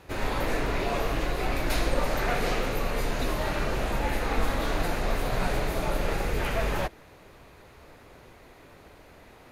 Busy food court during office hours at a crowded mall. Stereo binaural.